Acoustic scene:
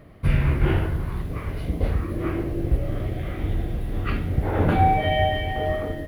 elevator